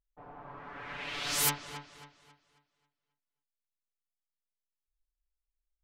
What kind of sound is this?
Musical motif that could be used to evoke a suspenseful moment.